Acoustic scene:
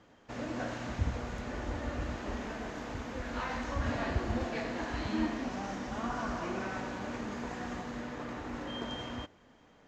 subway station